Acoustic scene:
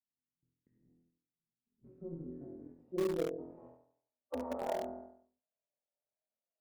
elevator